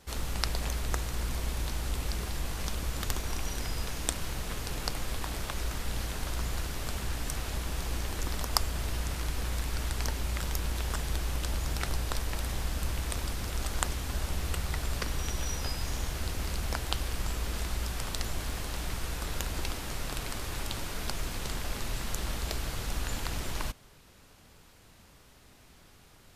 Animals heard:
Black-throated Green Warbler